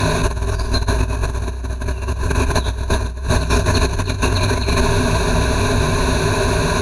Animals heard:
Gray Catbird, Northern Cardinal